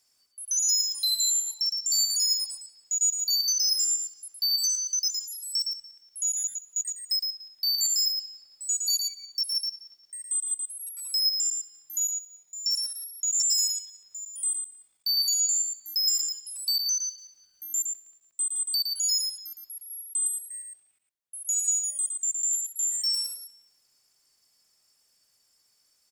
Some synthesized high-pitched computer beeps I created with Soundtrap.